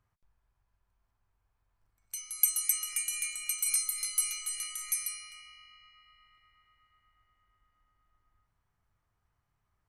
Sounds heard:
bell